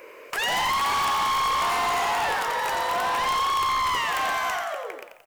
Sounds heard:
applause, crowd, cheering, human group actions